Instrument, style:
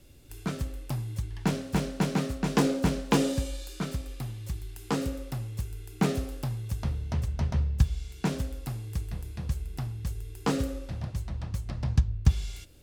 drum kit, afrocuban